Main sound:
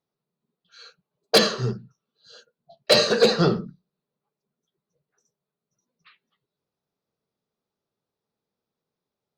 cough